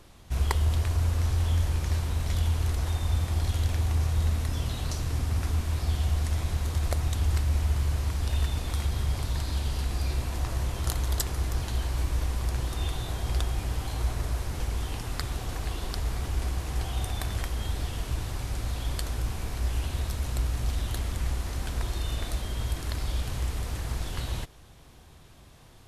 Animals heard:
Black-capped Chickadee, Red-eyed Vireo